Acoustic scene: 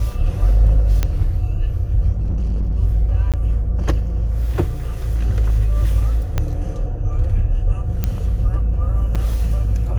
car